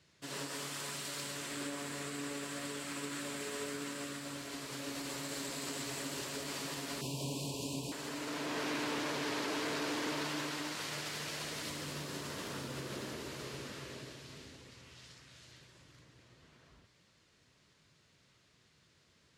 EMALS E-2D Advanced Hawkeye Lauch
Source video description: LAKEHURST, N.J. (Sept. 27, 2011) A U.S. Navy E-2D Advanced Hawkeye aircraft launches using the Electromagnetic Aircraft Launch System (EMALS). EMALS uses stored kinetic energy and solid-state electrical power conversion. This technology permits a high degree of computer control, monitoring and automation. The system will also provide the capability for launching all current and future carrier air wing platforms - lightweight unmanned to heavy strike fighters. (U.S. Navy video/Released).
Advanced, air, airplane, E-2D, EMALS, Hawkeye, launch, lift-off, liftoff, loop, looping, loops, noise, plane, propelled, propeller, repeating, start, turbo, turboprop, twin-turboprop